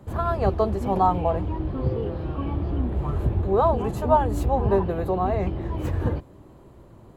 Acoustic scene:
car